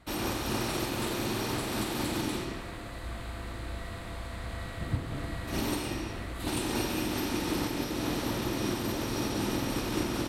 Bond Street - Roadworks
ambiance, ambience, ambient, atmosphere, background-sound, city, field-recording, general-noise, london, soundscape